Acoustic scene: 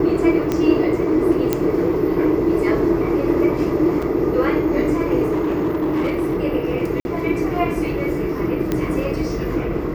subway